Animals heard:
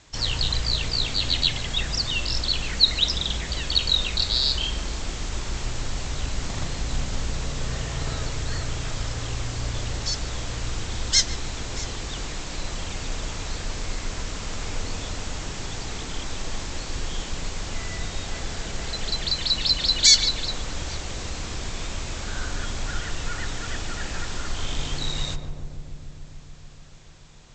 Erckel's Francolin, Eurasian Skylark, Hawaii Amakihi